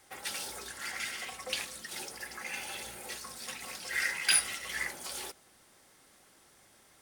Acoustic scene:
kitchen